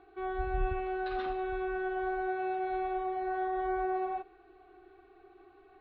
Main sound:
siren